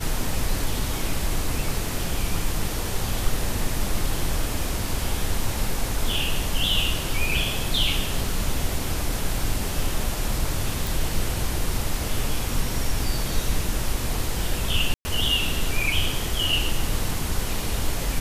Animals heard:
Black-throated Green Warbler, Scarlet Tanager